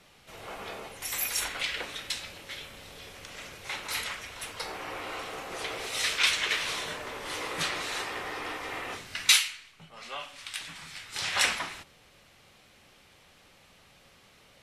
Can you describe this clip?
power industry worker 031110
03.11.2010: about 9.30. my flat in the tenement on Gorna Wilda street in Poznan. the sound event: the power industry worker is reading the meter. sound of opening the doors, saying good morning and good bye, printing the electricity bill.
voice, opening-the-door, poznan, people, field-recording, reading, printing, flat, poland, clicks, power-industry-worker